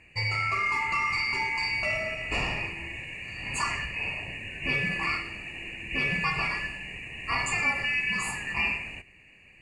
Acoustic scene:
subway station